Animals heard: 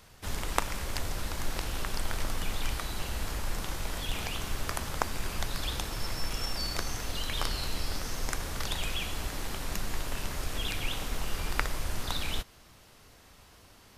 Black-throated Blue Warbler, Black-throated Green Warbler, Red-eyed Vireo